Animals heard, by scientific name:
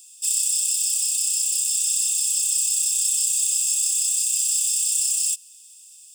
Mecopoda elongata